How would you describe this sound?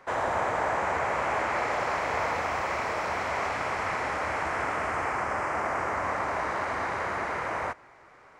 Compilation of (processed) whispers, breaths and synths to obtain short audio-fragments for scene with suspense in a flash-based app with shadows.
air, breath, ghosts, horror, noise, processed, shadows, tension, whispers